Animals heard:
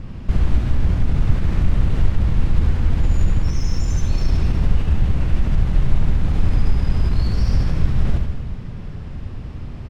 Black-throated Green Warbler, Brown Creeper, Scarlet Tanager